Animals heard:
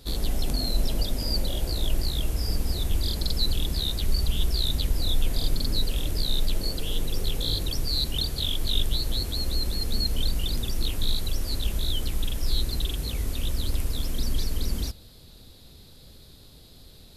Eurasian Skylark